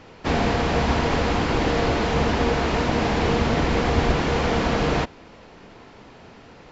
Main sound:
fan